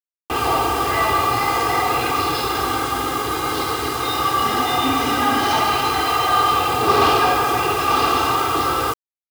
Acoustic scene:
subway station